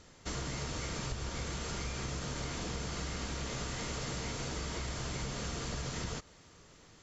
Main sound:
fan